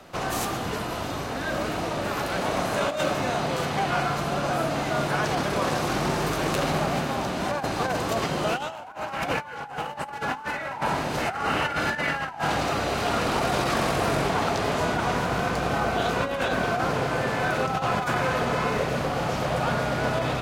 market ext Palestine arabic voices vendors throaty traffic good movement shopping carts pushed past orange vendor on PA sounds like prison guard Gaza 2016
market, traffic, vendors